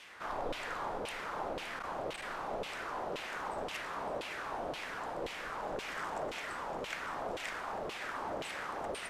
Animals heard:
Eastern Chipmunk